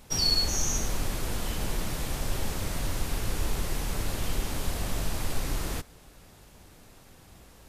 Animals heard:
Black-throated Green Warbler, Red-eyed Vireo